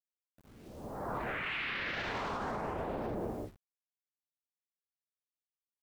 a user interface sound for a game
click, videogam, swish, game, swoosh, woosh, user-interface